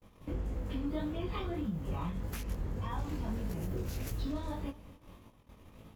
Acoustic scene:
bus